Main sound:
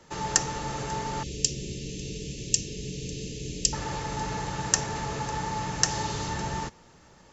valve